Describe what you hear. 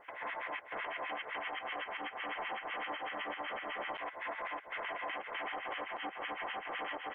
120 Sneaked Up Finally
Playing with Guitar Rig and some more FX, finally looped and even more treatment within Peak
distorted, processed, lofi, bandpassed, loop, bpm, 120